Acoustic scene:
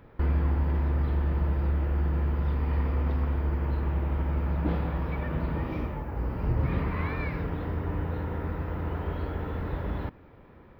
residential area